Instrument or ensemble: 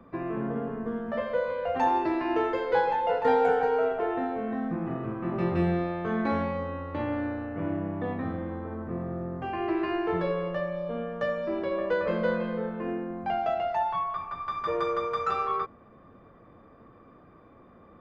solo piano